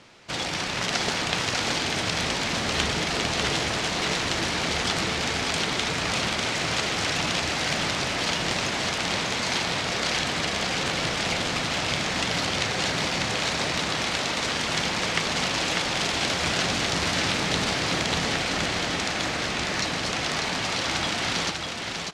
sound of a hailstorm, thunders etc/ una tormenta de granizo con truenos